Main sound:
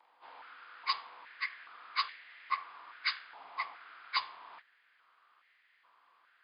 valve